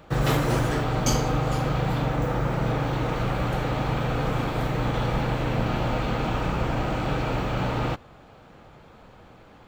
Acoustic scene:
elevator